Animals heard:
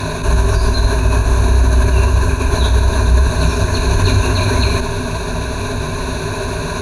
Gray Catbird, Northern Cardinal